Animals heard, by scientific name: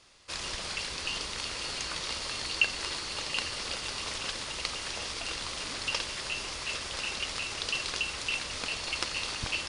Sphaenorhynchus surdus